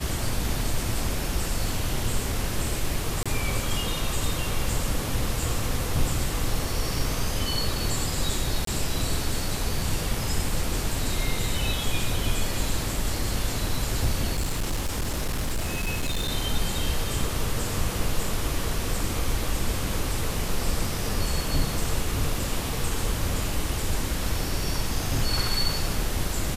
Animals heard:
Black-throated Green Warbler, Eastern Chipmunk, Hermit Thrush